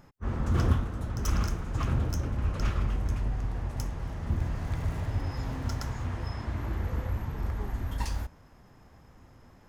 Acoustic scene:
bus